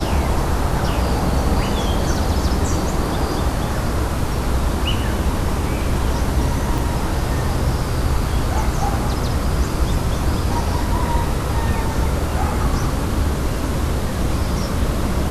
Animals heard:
Melodious Blackbird, Squirrel Cuckoo